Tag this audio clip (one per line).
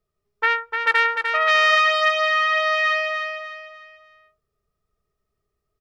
bugle
call
trumpet